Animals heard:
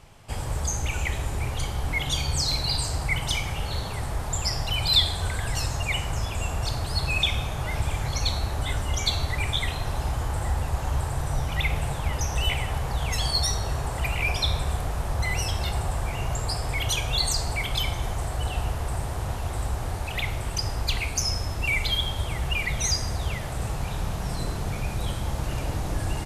Gray Catbird